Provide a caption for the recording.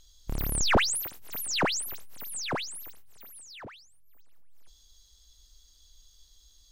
A long electronic effect simulating outer space radio signals. This sound was created using the Waldorf Attack VSTi within Cubase SX.